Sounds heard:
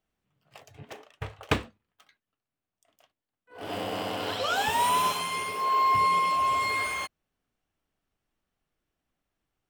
vacuum cleaner